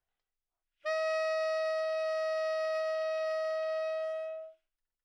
Sax Tenor - D#5
Part of the Good-sounds dataset of monophonic instrumental sounds.
instrument::sax_tenor
note::D#
octave::5
midi note::63
good-sounds-id::5029
Dsharp5, good-sounds, multisample, neumann-U87, sax, single-note, tenor